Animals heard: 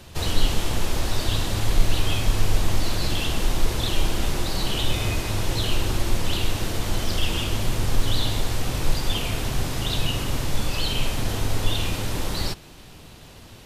Red-eyed Vireo, Wood Thrush